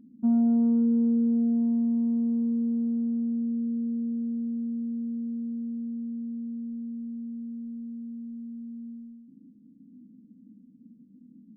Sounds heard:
bass guitar, guitar, plucked string instrument, musical instrument, music